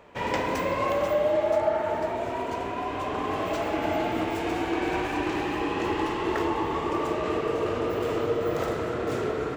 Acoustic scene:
subway station